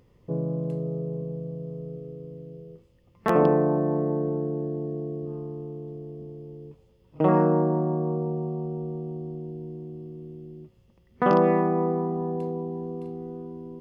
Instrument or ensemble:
electric guitar